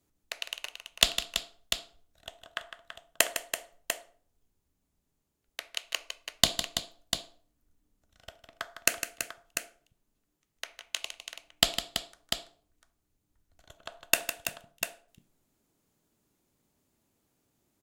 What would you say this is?
open closing bottle
Open and closing a plastic bottle with a clicking lid. Recorded with AT4021 mics into a modified Marantz PMD661.
bottle, plastic, click, foley, snap